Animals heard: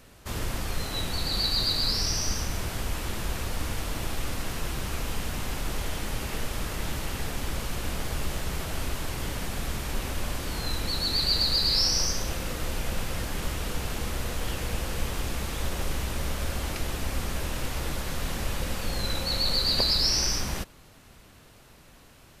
Black-throated Blue Warbler